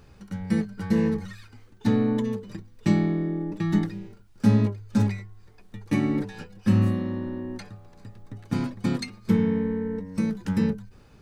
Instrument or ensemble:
acoustic guitar